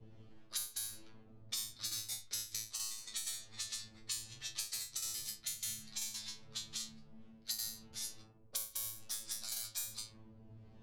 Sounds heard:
scissors, domestic sounds and home sounds